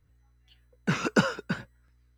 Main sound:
cough